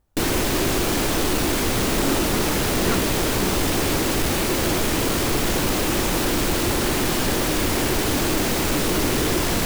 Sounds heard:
cough, respiratory sounds